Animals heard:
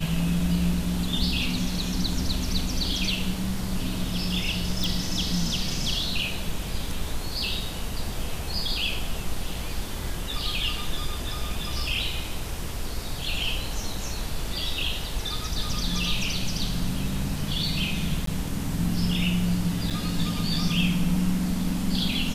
Blue Jay, Eastern Wood pewee, Indigo Bunting, Ovenbird, Red-eyed Vireo